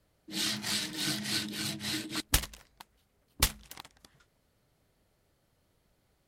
Soundscape GEMSEtoy Eloise
After listening to mySounds from our partner school Eloise made a selection to create a Soundscape